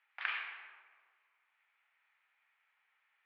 Kirkstall Room One Stomp
crackle, phonograph, record, surface-noise